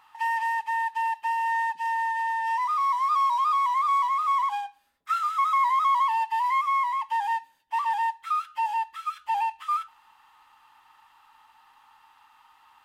music greek flute rec in my home studio
delta, flute, greek, iek, skaros